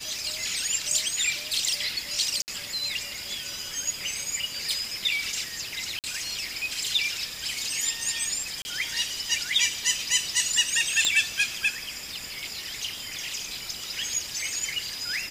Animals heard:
Hamerkop, Red-cheeked Cordonbleu